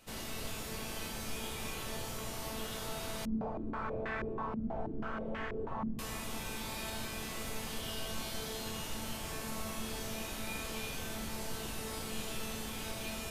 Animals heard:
Ovenbird, Red-eyed Vireo, Tufted Titmouse